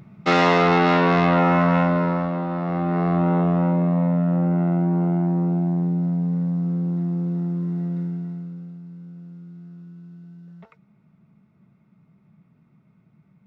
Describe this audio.
Two octaves of guitar power chords from an Orange MicroCrush miniature guitar amp. There are two takes for each octave's chord.
amp, chords, distortion, guitar, miniamp, power-chords